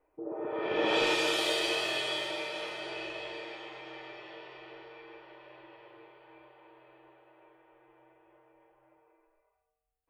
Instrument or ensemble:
suspended cymbal